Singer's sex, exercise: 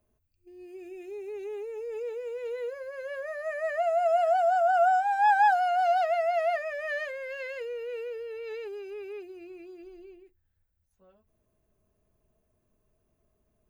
female, scales